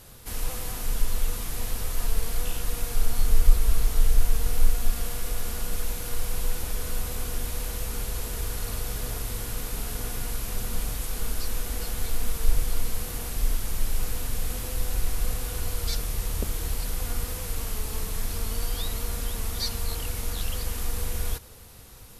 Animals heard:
Eurasian Skylark, Hawaii Amakihi